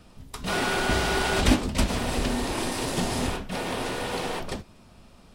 My printer doing some printing.
drucker, machine, paper, print, printer, printing, scan